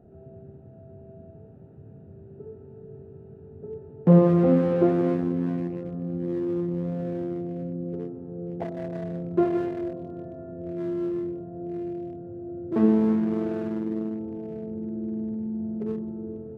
lonely-dance-riff4
lonely, complaining, film, dance